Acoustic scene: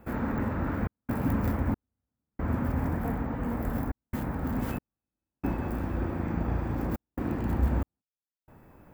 residential area